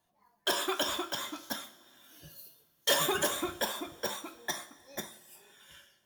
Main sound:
cough